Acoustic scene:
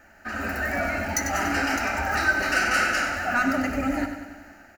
crowded indoor